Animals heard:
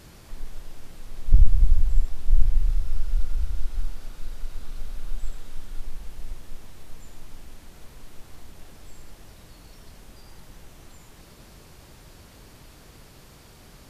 Brown Creeper, Winter Wren